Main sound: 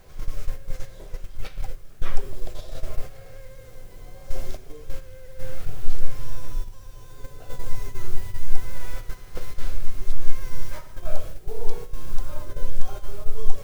mosquito